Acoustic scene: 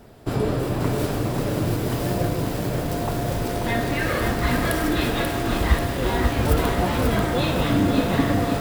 subway station